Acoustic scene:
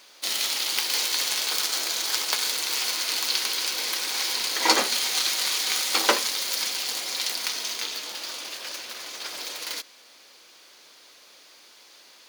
kitchen